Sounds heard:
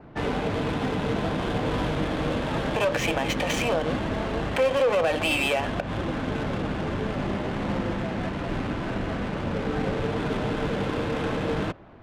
subway and metro and underground, rail transport, vehicle